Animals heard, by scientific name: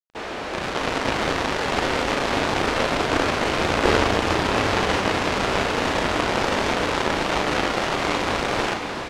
Poecilimon thoracicus